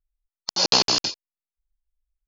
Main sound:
sniff